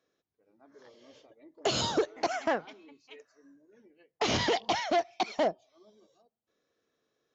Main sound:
cough